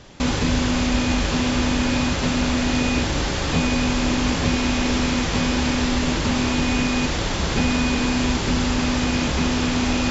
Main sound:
slide rail